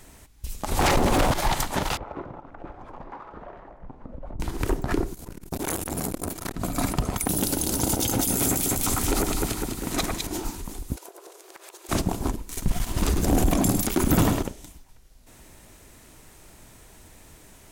Bag stuff
Recored by Sony dictaphone. Searching for something in your bag.
bag, by, dictaphone, Recored, Searching, something, Sony, your